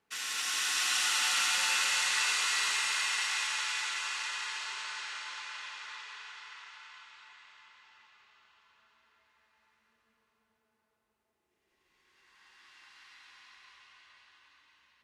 Original track has been recorded by Sony IRC Recorder and it has been edited in Audacity by this effects: Paulstretch.
creepy, demon, fear, fearful, ghost, haunted, horror, nightmare, scary, slender, survival-horor